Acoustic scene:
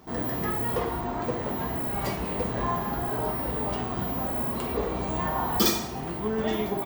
cafe